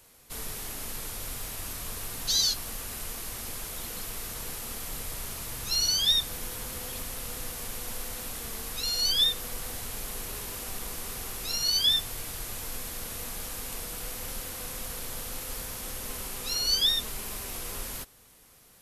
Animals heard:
Hawaii Amakihi